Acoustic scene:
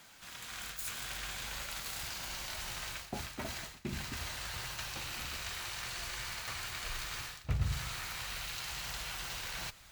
kitchen